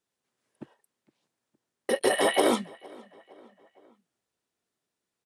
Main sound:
throat clearing